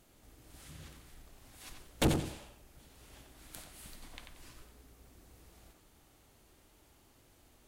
Various impacts of shoulder and back against a wall
Recorded with Zoom H4N pro internal stereo microphones.